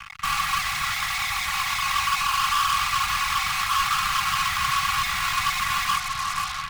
Huge Abstract Insects
Monstrous insects from another planet talking to each other. Scary! Sample generated via computer synthesis